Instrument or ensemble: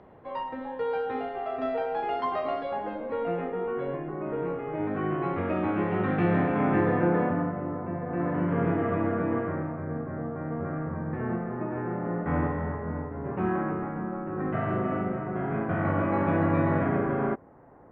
solo piano